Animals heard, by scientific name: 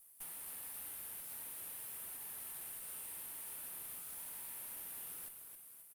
Rhacocleis germanica